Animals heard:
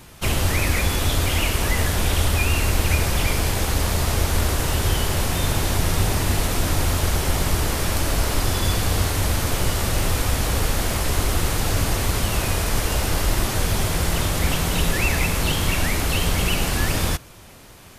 Black-headed Grosbeak